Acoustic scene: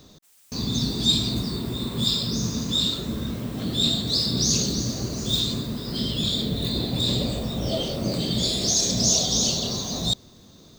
park